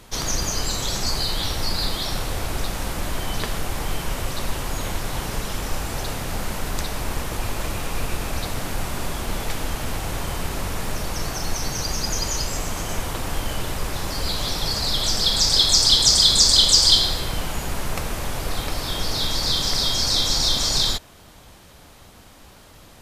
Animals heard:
Blackburnian Warbler, Common Yellowthroat, Least Flycatcher, Ovenbird